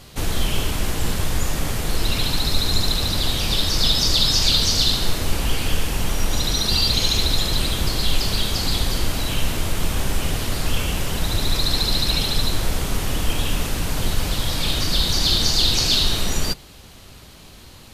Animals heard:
Black-throated Green Warbler, Dark-eyed Junco, Ovenbird, Red-eyed Vireo